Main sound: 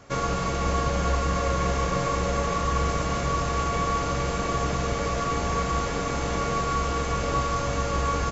fan